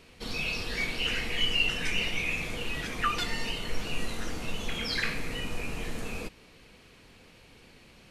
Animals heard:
Hawaii Amakihi, Iiwi, Omao, Red-billed Leiothrix